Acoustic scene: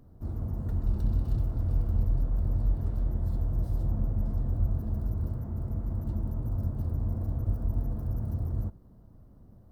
car